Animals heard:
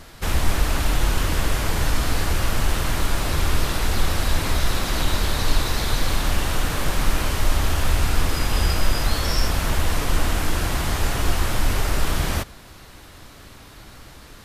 Black-throated Green Warbler, Ovenbird